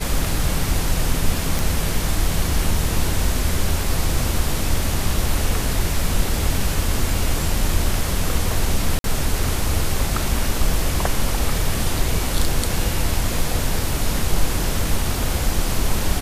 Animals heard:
Red-breasted Nuthatch